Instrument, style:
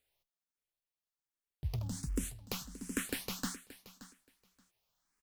drum kit, funk